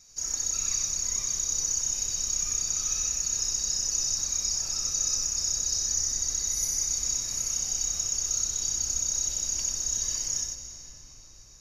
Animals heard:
Amazonian Trogon, Gray-fronted Dove, Striped Woodcreeper